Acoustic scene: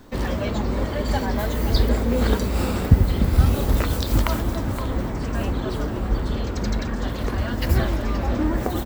park